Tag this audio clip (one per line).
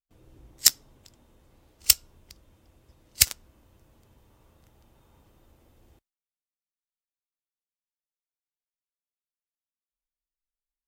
inside
lighter
match